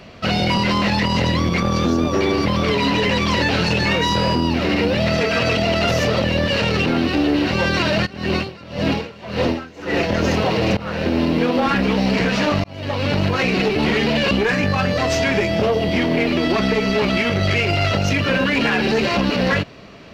peace and anarchy7
Another set of argument snippets from a different cassette recording of band practice tapes from the late 80's. Recorded with the built in mic on a little cassette recorder. A false hope... the argument cools down slightly and becomes inaudible for a moment, then without warning, it swells again. We continue our tedious rehearsal despite the obvious distraction.
angry, argument, human, lofi, peace-and-anarchy